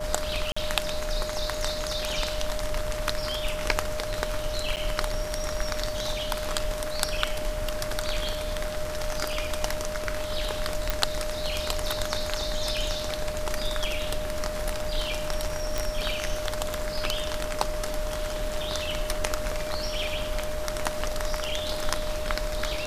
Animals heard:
Black-throated Green Warbler, Ovenbird, Red-eyed Vireo